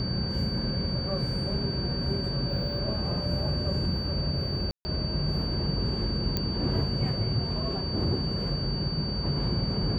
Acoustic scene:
subway